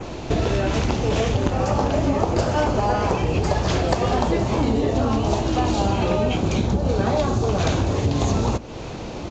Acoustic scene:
crowded indoor